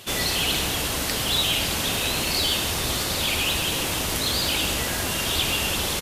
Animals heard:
Eastern Wood pewee, Red-eyed Vireo, Wood Thrush